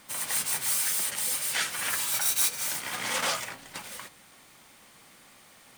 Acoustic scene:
kitchen